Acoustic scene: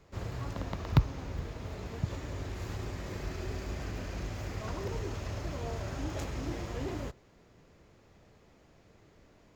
residential area